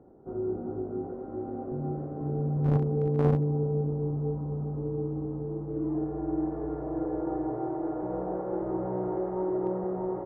A menacing electronic soundscape with a dark science-fiction ambience - part of my Strange and Sci-fi 2 pack which aims to provide sounds for use as backgrounds to music, film, animation, or even games.
ambience, atmosphere, cinematic, dark, electro, electronic, music, noise, processed, science-fiction, sci-fi, soundscape, synth